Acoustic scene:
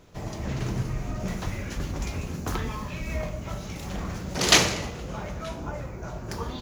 elevator